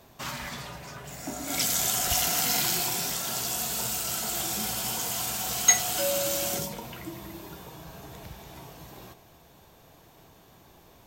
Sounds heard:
bell ringing, running water, toilet flushing